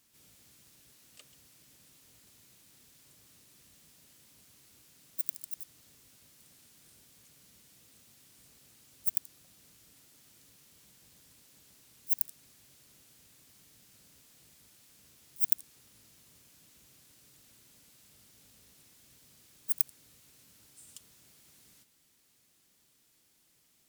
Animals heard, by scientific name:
Odontura maroccana